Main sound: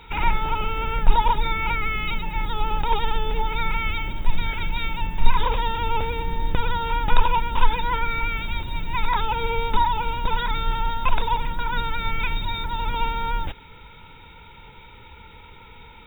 mosquito